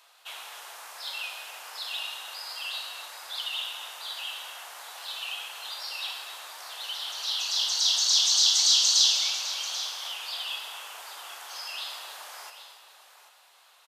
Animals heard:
Ovenbird, Red-eyed Vireo, Scarlet Tanager